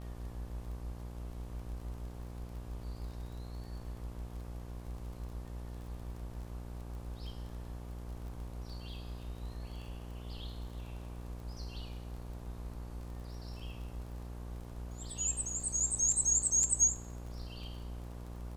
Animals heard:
Black-and-white Warbler, Eastern Wood pewee, Red-eyed Vireo, Scarlet Tanager